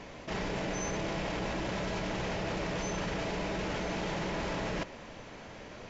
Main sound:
fan